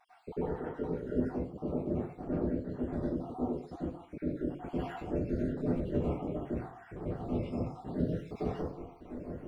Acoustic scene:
subway